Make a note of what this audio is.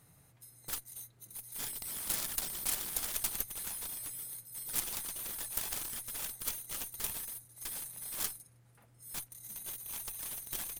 Lots of lovely gold bracelets and shaken up down on someone's wrists.